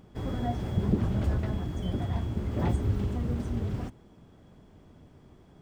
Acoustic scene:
bus